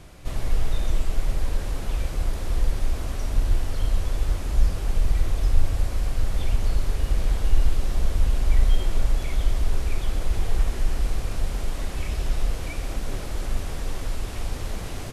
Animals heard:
Gray Catbird